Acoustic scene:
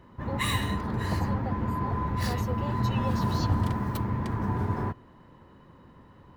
car